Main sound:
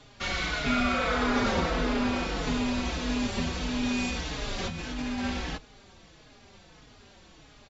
slide rail